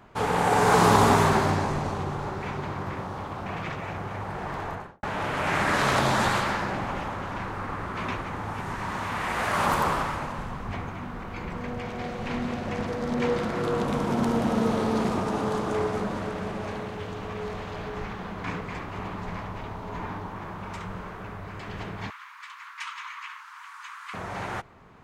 Recorded along the side of Peacekeeper's Way, known locally as the "Sydney Bypass." Throughout the recording, you can occasionally hear a tractor's frame rattling and faint reverse "beep beep" sound; there was construction being done behind me at the time.
At the end, just before I stop recording, I capture a really nice clear sound of the "beep beep" of the tractor's reverse alert.
ambiance, ambient, car, cars, city, driving, field-recording, freeway, highway, motorway, noise, road, street, traffic, truck, trucks, urban